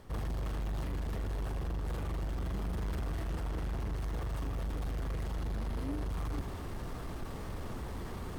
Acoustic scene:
bus